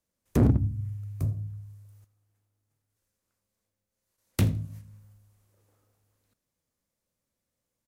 Punch a wall
Punch a bathroom wall recorded with tascam dr-05
hit, dr-05, fist, punch, punching, wall, slap, tascam, bathroom-wall, whip, hand, fight